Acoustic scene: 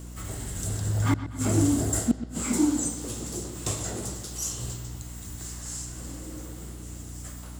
elevator